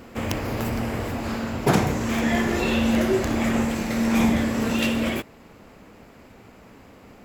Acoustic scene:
subway station